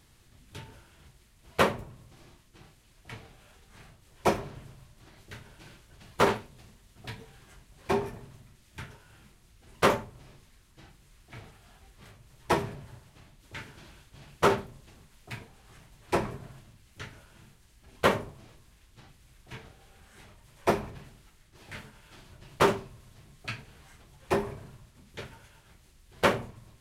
0359 Water mill
Water mill inside a traditional house at Gyeongbokgung Palace.
20120711